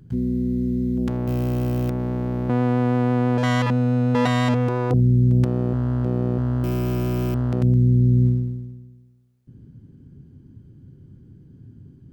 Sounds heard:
keyboard (musical), musical instrument, music